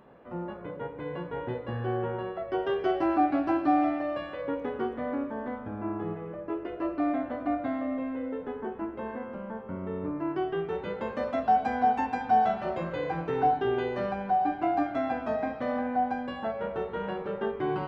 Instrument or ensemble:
solo piano